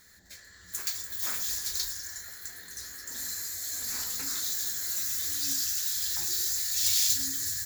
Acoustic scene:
restroom